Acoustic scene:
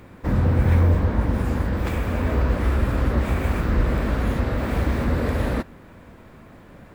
residential area